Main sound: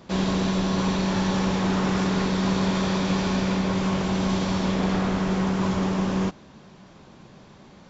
pump